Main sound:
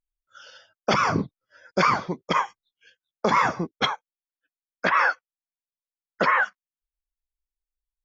cough